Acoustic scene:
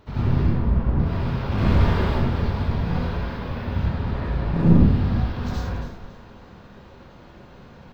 street